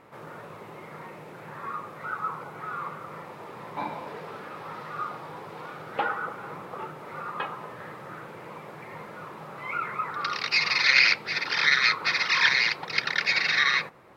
ag05aug2012 bpd1k 1third speed
Annas-Hummingbird, avian-acoustics, field-recording